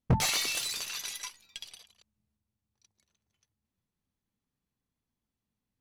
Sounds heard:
shatter, glass